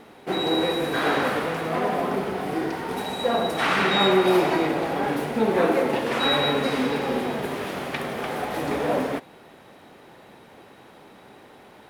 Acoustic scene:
subway station